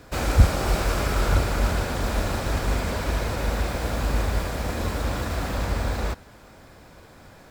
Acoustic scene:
street